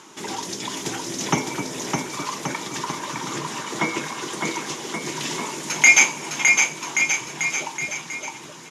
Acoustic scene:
kitchen